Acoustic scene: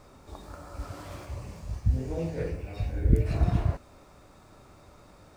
elevator